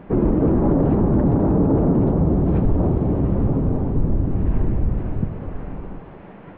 Build up Detonation
The initial idea was to build an electrical malfunction explosion, but I ended up with this.
Credits: